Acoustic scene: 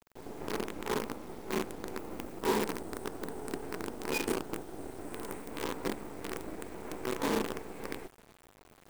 elevator